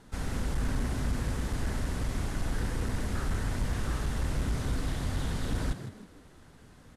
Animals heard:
Ovenbird